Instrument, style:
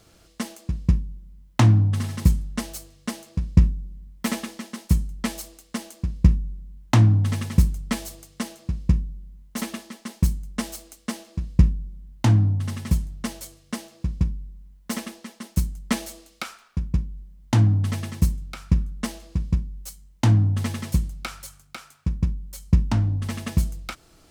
drum kit, rock